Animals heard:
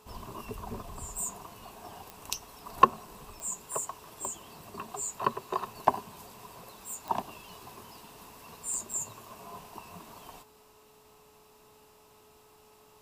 Kikuyu White-eye, White-eyed Slaty-Flycatcher